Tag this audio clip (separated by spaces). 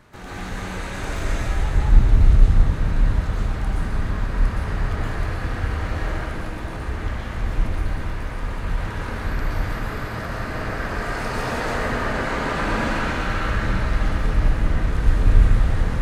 Monotonous Traffic Water Wind